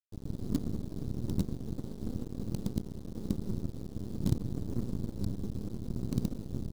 1108 CLEAVER-D#-1-TMc
samples have note mapping data embedded in them and will automatically map to the proper keyboard keys in a sampler. Europa's wavetable technology enables sounds to span a wider range than straightforward sampling technology without "munchkinization". samples are looped to play indefinitely. thank you sugu14 for such nice samples to work with!
hit, metal